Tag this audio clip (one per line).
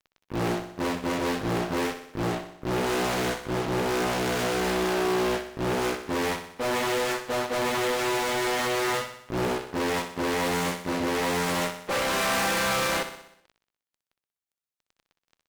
adventure
bass
powerful